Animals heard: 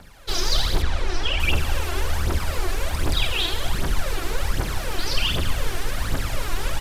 Ovenbird, Red-eyed Vireo